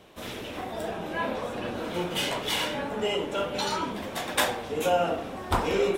Gwangju Starbucks Ambience 2
Foley recording of ambiance in a Starbucks in Gwangju, South Korea. Mostly comprised of people talking (Korean) and normal espresso making sounds.